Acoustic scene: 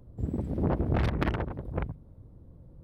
residential area